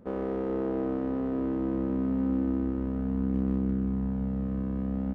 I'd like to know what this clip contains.
Scifi Microbrute 12
From the series of scifi drones from an Arturia Microbrute, Roland SP-404SX and sometimes a Casio SK-1.
drone, dronesoundtv, microbrute, sci-fi, scifi, synthesizer